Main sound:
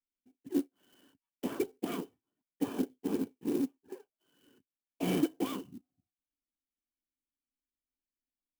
cough